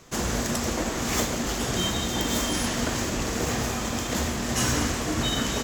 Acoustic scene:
subway station